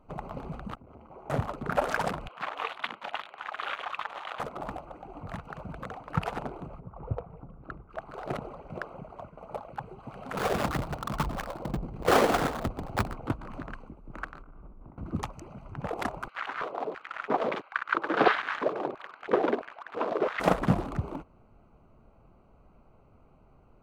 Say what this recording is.
Mies putoaa jäihin / Thin ice gives way, man falls into icy water, splashing
Heikko jää murtuu, mies putoaa veteen, loisketta, jää murtuu, lopussa mies pääsee ylös.
Paikka/Place: Suomi / Finland / Lohja, Retlahti
Aika/Date: 21.11.1988